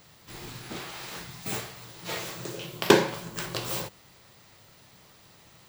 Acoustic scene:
elevator